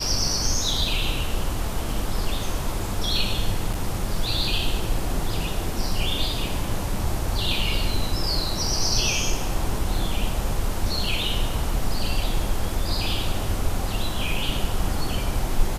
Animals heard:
Black-throated Blue Warbler, Eastern Wood pewee, Red-eyed Vireo